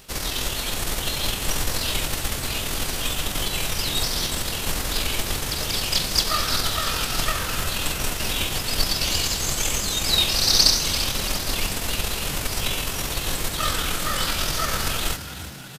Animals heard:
American Crow, Black-and-white Warbler, Black-throated Blue Warbler, Chestnut-sided Warbler, Mourning Warbler, Ovenbird, Red-eyed Vireo